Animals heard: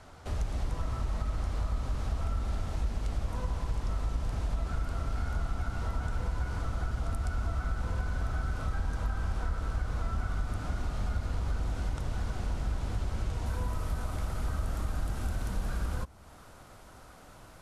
Canada Goose